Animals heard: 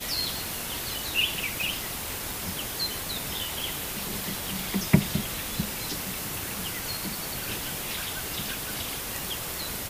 Scarlet-chested Sunbird